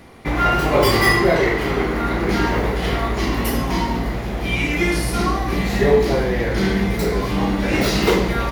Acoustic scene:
cafe